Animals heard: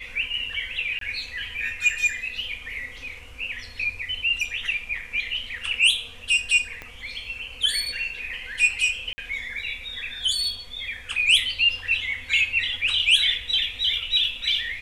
Hawaii Akepa, Iiwi, Red-billed Leiothrix